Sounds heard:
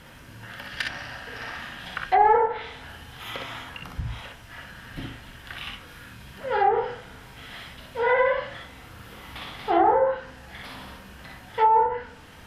crying and sobbing, human voice